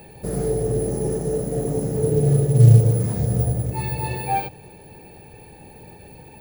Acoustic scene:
elevator